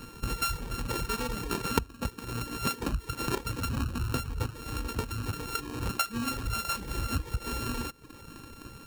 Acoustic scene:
elevator